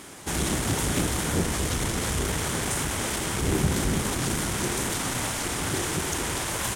This is a pack of the very best recordings of thunder I made through April and May of this year. Many very loud and impressive thunder cracks, sometimes peaking the capabilities of my Tascam DR-03. Lots of good bass rumbles as well, and, as I always mention with such recordings, the actual file is much better quality than the preview, and be sure you have good speakers or headphones when you listen to them.
bass, thunder, pour, cats-and-dogs, rain, boom, deep, crack, loud, pitter-patter, lightning, rumble, splash, water